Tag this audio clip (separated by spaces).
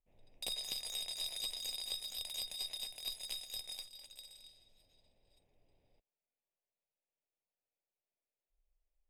bb bell glass jingle